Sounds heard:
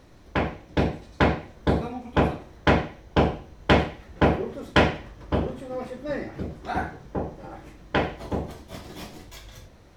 hammer, tools